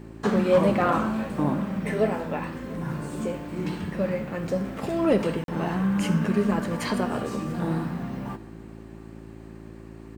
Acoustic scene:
crowded indoor